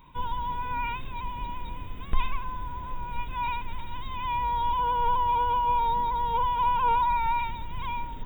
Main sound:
mosquito